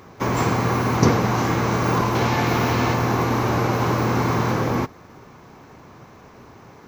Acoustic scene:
cafe